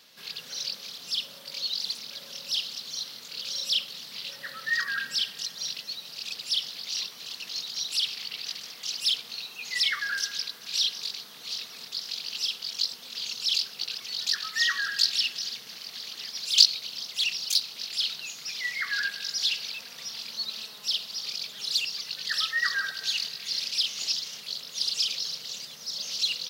20090506.house.martins
Chirps from House Martins and House Sparrow, with one Golden Oriole singing in background. Recorded at a colony of birds on the bridge over Embalse Agrio Dam (Aznalcollar, Sierra Morena, S Spain). Sennheiser MKH60 + MKH30 into Shure FP24, Edirol R09 recorder. Decoded to mid-side stereo with free Voxengo VST plugin
ambiance, andalusia, birds, field-recording, house-martin, nature, oriole, oropendola, south-spain, spring